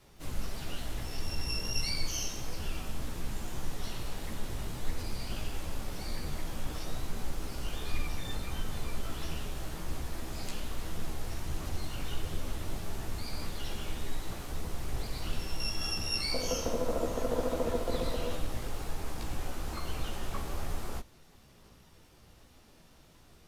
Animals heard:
Black-throated Green Warbler, Eastern Wood pewee, Hermit Thrush, Pileated Woodpecker, Red-eyed Vireo